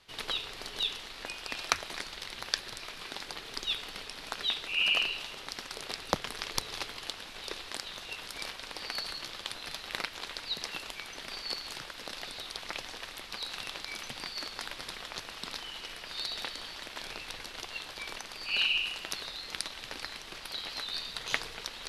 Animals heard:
Apapane, Hawaii Amakihi, Iiwi, Omao